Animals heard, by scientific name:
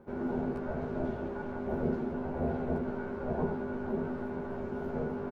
Barbitistes ocskayi